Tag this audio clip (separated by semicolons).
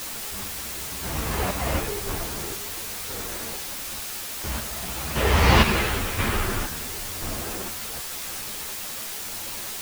whoosh; surround; swoosh; front-to-back; flyby; swooshes; PLII; whooshes; back-to-front